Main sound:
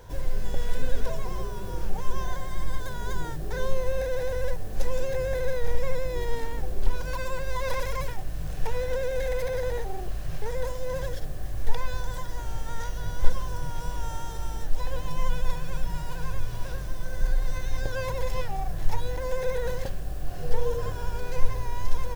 mosquito